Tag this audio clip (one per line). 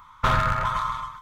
electronic
spacey
industrial
effect